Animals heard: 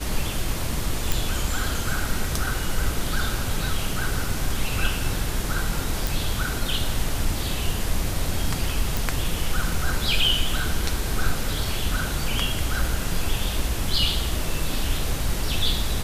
American Crow, Blackburnian Warbler, Red-eyed Vireo